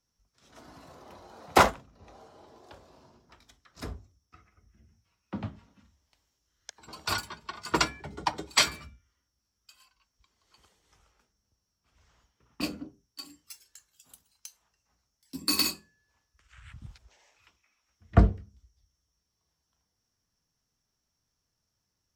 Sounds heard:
cutlery dishes, wardrobe drawer open close